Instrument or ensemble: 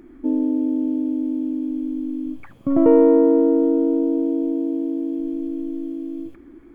electric guitar